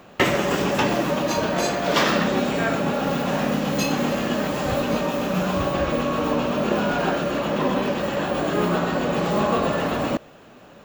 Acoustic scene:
cafe